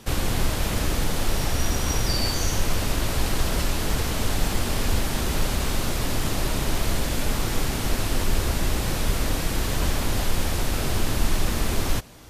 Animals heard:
Black-throated Green Warbler